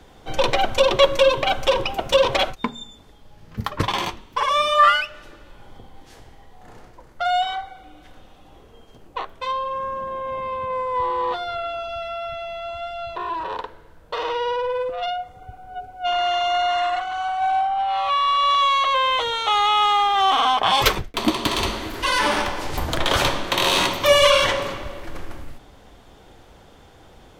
Door Squeaks
Making squeaky sounds with a door.
Recorded with Zoom H2. Edited with Audacity.
iron, gate, squeak, rusty, spring, slow, door, creepy, metal, entrance, bed, oiled